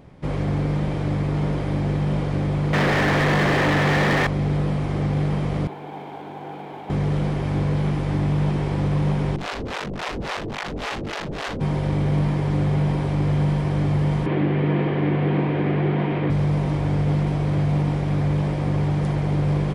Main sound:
beep or bleep